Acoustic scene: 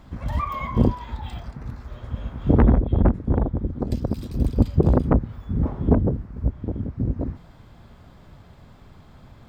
residential area